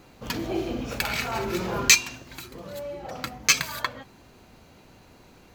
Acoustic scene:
restaurant